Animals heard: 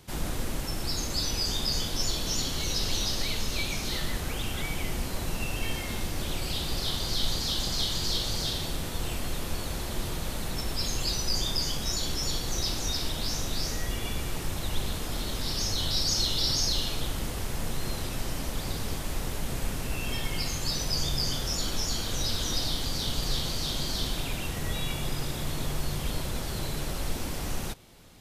Common Yellowthroat, Eastern Wood pewee, Field Sparrow, Indigo Bunting, Ovenbird, Red-eyed Vireo, Rose-breasted Grosbeak, Wood Thrush